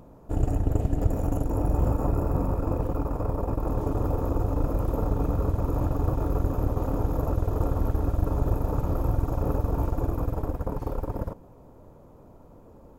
Espresso medium
Espresso, kitchen, morning, Coffee, Stove